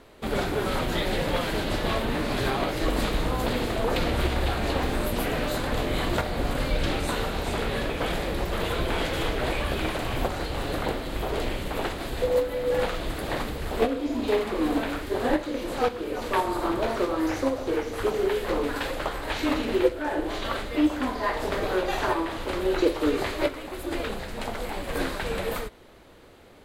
Kings Cross - Footsteps in Station
field-recording, city, atmosphere, general-noise, ambience, ambiance, london, ambient, soundscape, background-sound